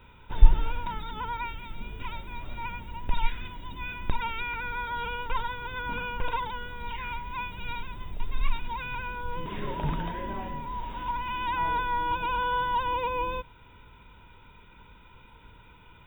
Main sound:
mosquito